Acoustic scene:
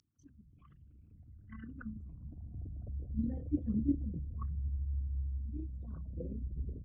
bus